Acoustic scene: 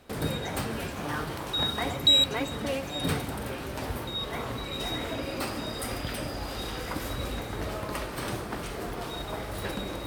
subway station